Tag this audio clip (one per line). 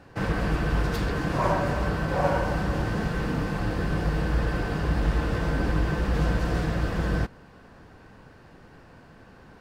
ambience
street